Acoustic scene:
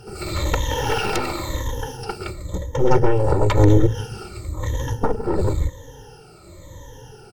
elevator